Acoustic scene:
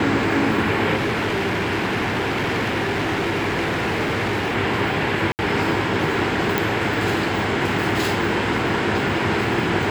subway station